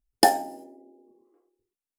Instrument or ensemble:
kalimba